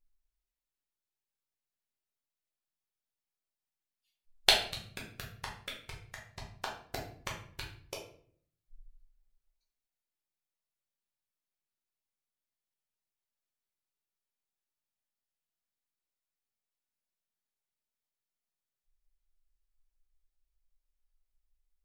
Clapping done by a single person, with the intention of merging all the pieces together and having a full applause.
Recording by Víctor González
clap, applause, indoors, hands, single, clapping